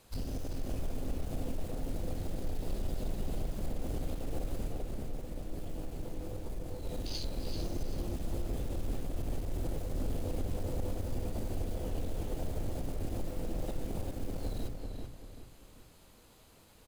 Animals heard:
Black-throated Blue Warbler, Ovenbird, Red-eyed Vireo